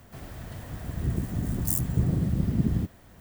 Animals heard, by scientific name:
Chorthippus brunneus